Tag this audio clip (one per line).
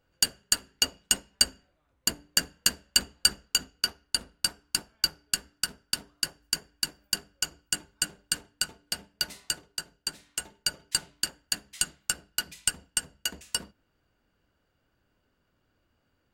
repair
hammer
mallet
construction
work